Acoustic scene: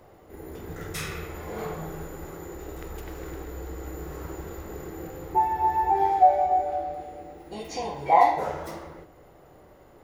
elevator